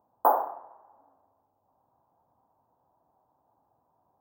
Clap at Two Church 2
Clapping in echoey spots to map the reverb. This means you can use it make your own convolution reverbs
spaces, room, convolution-reverb, impulse-response, bang, reflections, clap, reverb